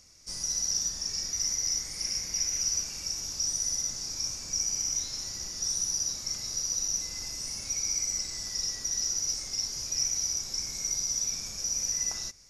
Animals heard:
Black-faced Antthrush, Buff-breasted Wren, Hauxwell's Thrush, Plumbeous Antbird